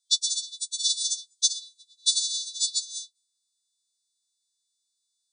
Dropping single glass mancala pieces into the cups of the board.